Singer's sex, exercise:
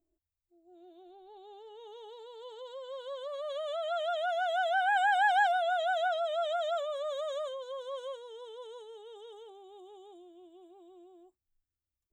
female, scales